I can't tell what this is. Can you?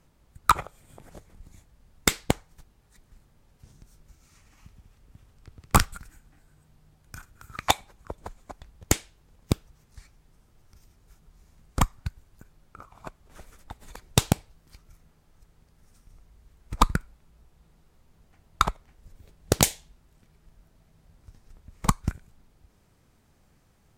Film Canister Open and Close Sounds
The sounds of me opening and closing the lid on a 35mm film canister. Recorded with a Blue Yeti Pro microphone.